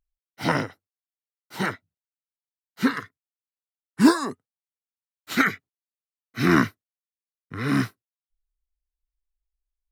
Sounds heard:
human voice